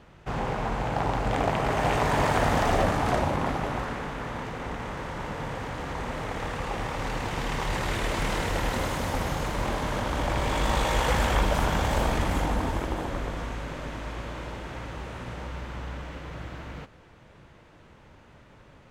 Ambient Ciutat Nit Plasa Mons